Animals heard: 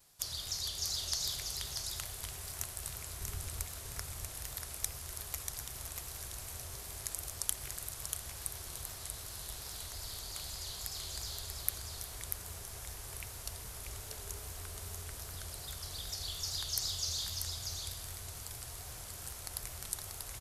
Ovenbird